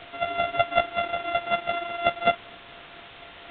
Sequences loops and melodic elements made with image synth. Based on Mayan graphical chart.